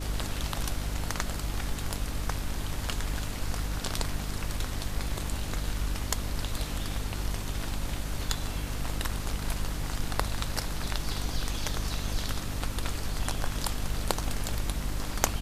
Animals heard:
Black-capped Chickadee, Ovenbird, Red-eyed Vireo